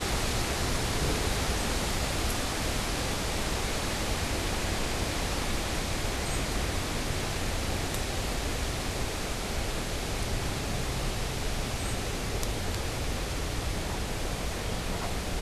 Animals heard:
Northern Cardinal